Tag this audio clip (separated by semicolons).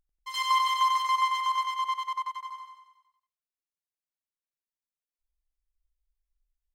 ampitude; clean; fx; modulation; sfx; stab; sythesised